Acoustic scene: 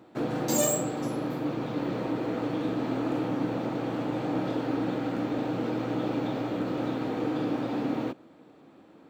elevator